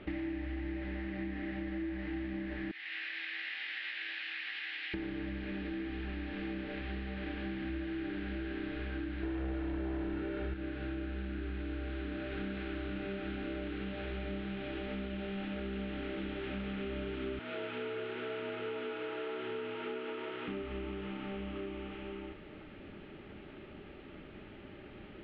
cine background8
made with vst instruments
music, scary, drama, deep, horror, sci-fi, spooky, ambience, atmosphere, thrill, background, space, cinematic